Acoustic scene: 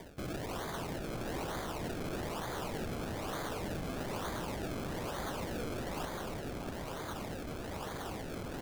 restroom